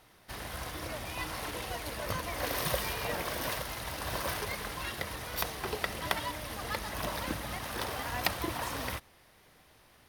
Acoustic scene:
park